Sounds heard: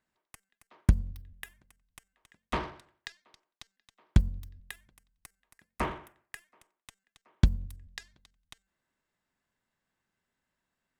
drum kit, percussion, musical instrument, music